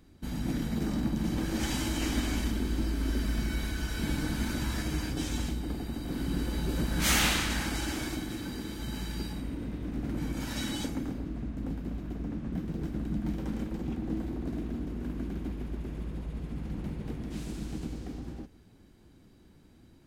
A few diesel engines pass from right to left. There is a lot of dynamic range so turn it up for best results. There is a really nice shot of steam or something right in front of the mics.
Recorded with a pair of AT4021 mics into a modified Marantz PMD661 and edited with Reason.